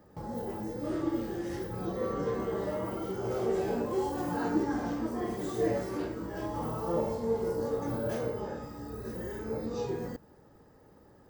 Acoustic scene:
crowded indoor